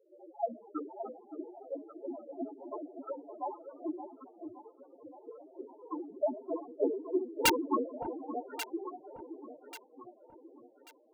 Steps stone 2(running)
Running on a stone surface.